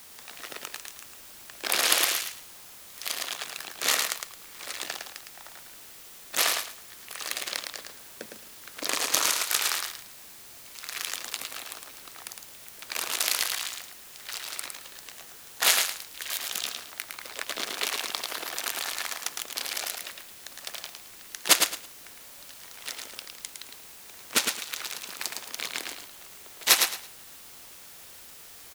Bag of Chips
bag, Crunch, fastener, plastic, zip, Zipper